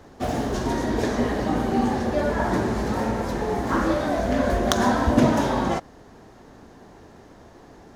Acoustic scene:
cafe